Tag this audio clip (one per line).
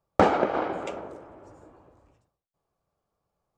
shot
clip
gun
foley
pistol
cock